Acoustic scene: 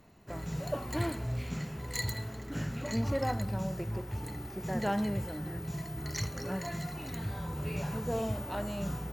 cafe